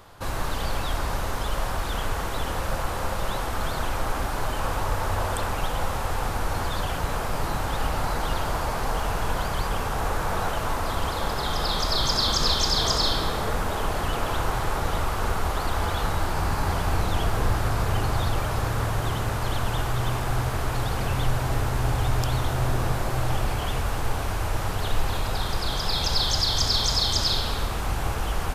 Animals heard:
Ovenbird, Red-eyed Vireo